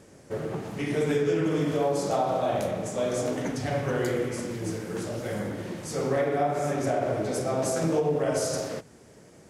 Bach at St. Paul's Chapel
13.4.2016
The Choir of Trinity Wall Street and Trinity Baroque Orchestra perform the cantatas of Johann Sebastian Bach each week as part of “Bach at One.” A devout Lutheran, Bach composed 200 cantatas using both sacred and secular texts. Many of those cantatas are heard in churches around the world every Sunday, but through Bach at One, your Wednesday lunch hour can be enriched by these timeless works. The New York Times has praised the “dramatic vigor” of Bach performances by Trinity artists, not to mention “the buoyant, elegantly shaped orchestral sound” and “the lithe, immaculate and colorful singing of the chorus.”
In the spring of 2016, Trinity’s ever-popular Bach at One series (Wednesdays at 1pm in St. Paul’s Chapel), will complete the presentation of Bach’s entire monumental output of sacred vocal music.
This week:
Franz Liszt – Fantasy and Fugue on BACH
BWV 164 – Ihr, die ihr euch von Christo nennet
BWV 178 – Wo Gott der Herr nicht bei uns hält
Broadway, choral, church, music